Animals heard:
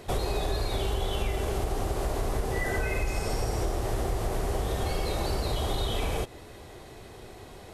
Veery, Wood Thrush